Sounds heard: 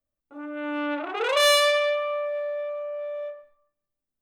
brass instrument, musical instrument, music